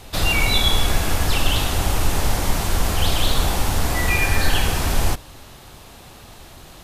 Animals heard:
Red-eyed Vireo, Wood Thrush